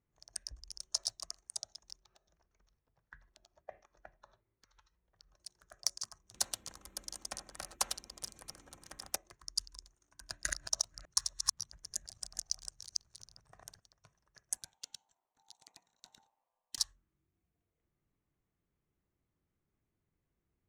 014 - Sisor switch keyboard.L
Sound of a cougar scissor switch keyboard.
computer, keyboard, keystroke, laptop, mouse, noise, office, pc, scissor, switch, tone, type, typing